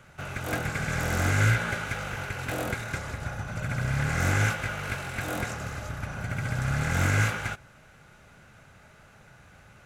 Moottoripyörä, vanha, kaasutus / An old motorbike, start, revving, switch off, Messerschmitt, 191 cm3, a 1962 model, roofed
Messerschmitt, katettu, 191 cm3, vm 1962. Käynnistys, kaasuttelua, moottori sammuu, lähiääni. (Messerschmitt KR 200, 10 hv, 2-tahtinen).
Paikka/Place: Suomi / Finland / Riihimäki
Aika/Date: 02.09.1990
Yle, Motorbikes, Finnish-Broadcasting-Company, Tehosteet, Motorcycling, Field-Recording, Finland, Yleisradio, Soundfx, Suomi